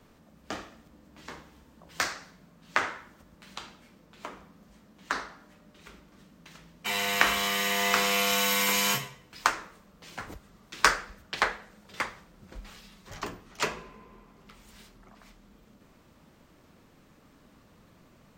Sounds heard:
bell ringing, door open close, footsteps